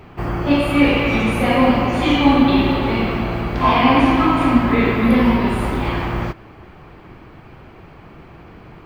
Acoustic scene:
subway station